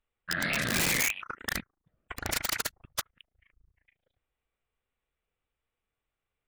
Gassy Fart
butt, fart, gas, gross, poop